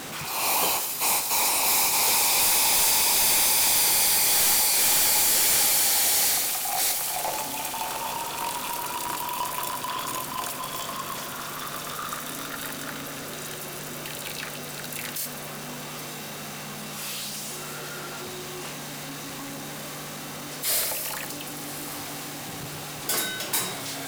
water boiling
boil, boiling, heat, hot, metal, pour, pouring, water